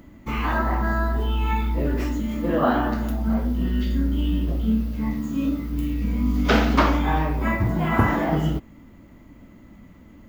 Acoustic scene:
crowded indoor